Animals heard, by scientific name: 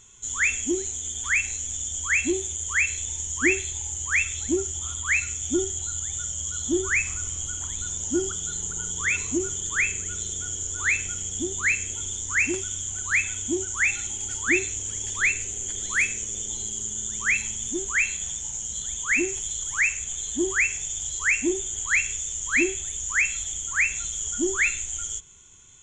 Leptodactylus fuscus, Leptodactylus labyrinthicus